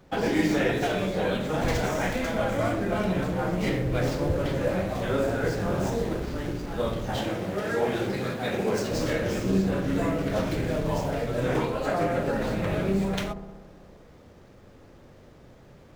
crowded-lecturehall
Lecture hall before a class. Recorded with a RØDE i-XY